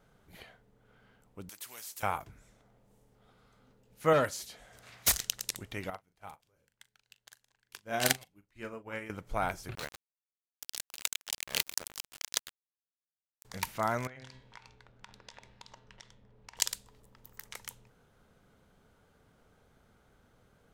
Pouring a Monster Mega Energy Drink
This is me narrating a sound of a Monster Mega Energy Drink being opened, with a twist top and plastic wrap. Recorded with a Yeti Stereo microphone, by Blue Microphones.
Monster, Drink, Narration, Monster-Mega, Opening, Energy, Drinking